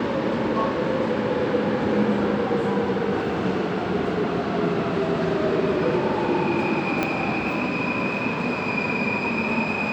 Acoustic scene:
subway station